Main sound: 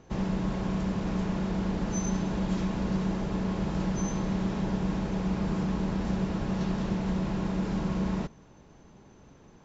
pump